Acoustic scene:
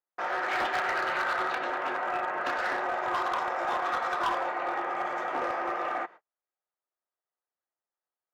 restroom